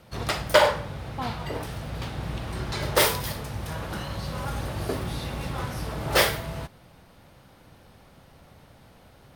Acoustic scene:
restaurant